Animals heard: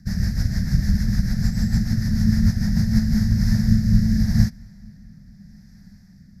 Cedar Waxwing